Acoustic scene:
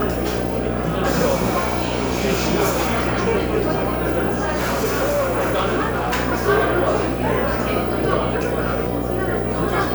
crowded indoor